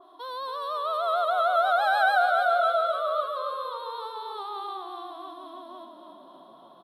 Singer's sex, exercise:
female, scales